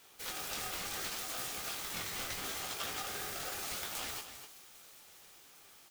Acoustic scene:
kitchen